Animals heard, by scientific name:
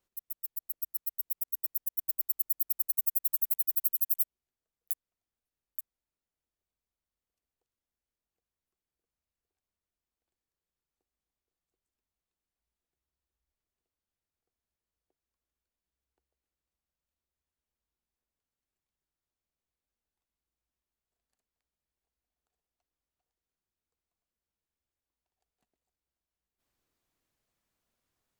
Platystolus martinezii